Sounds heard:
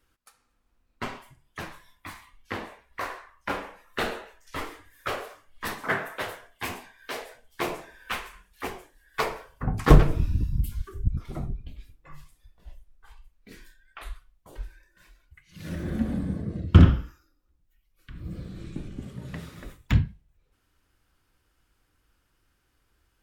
door open close, footsteps, light switch, wardrobe drawer open close